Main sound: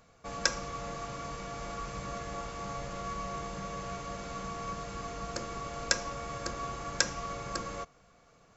valve